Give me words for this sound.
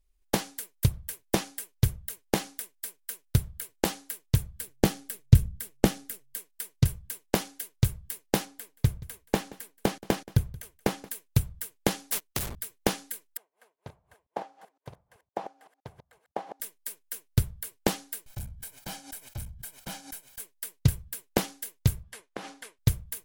7-4 beat a ext
A drum pattern in 7/4 time. Decided to make an entire pack up. Any more patterns I do after these will go into a separate drum patterns pack.
7, 7-8, 8, drum, full, kit, pattern